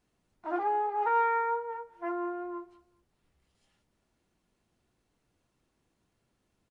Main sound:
trumpet